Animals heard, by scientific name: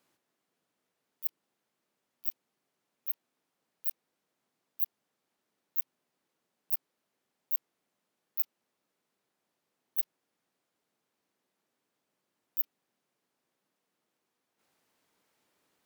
Phaneroptera nana